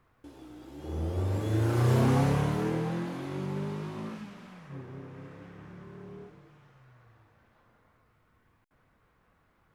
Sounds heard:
accelerating and revving and vroom, engine